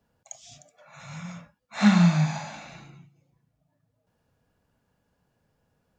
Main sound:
sigh